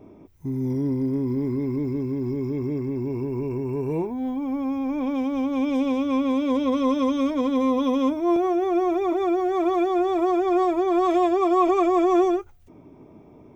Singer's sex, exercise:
male, long tones